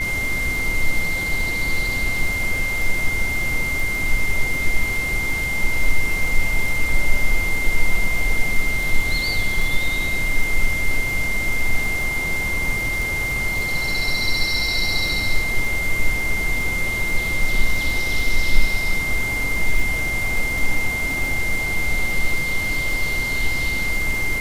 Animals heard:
Eastern Wood pewee, Ovenbird, Pine Warbler